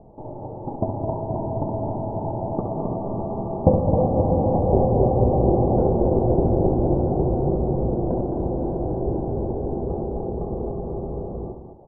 Horror CookieMonster count4
A whole ton of reverb and delay on some found-sound recordings.